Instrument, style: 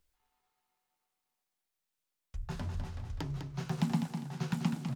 drum kit, pop